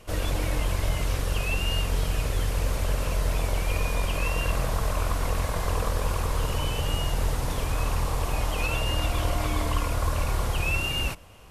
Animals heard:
Blue-naped Mousebird